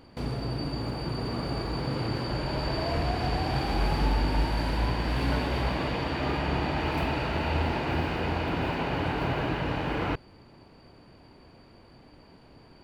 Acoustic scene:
subway station